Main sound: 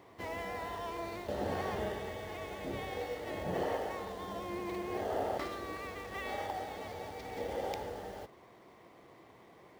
mosquito